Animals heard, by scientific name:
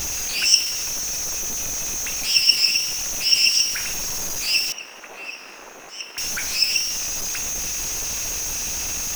Dendropsophus minutus, Leptodactylus podicipinus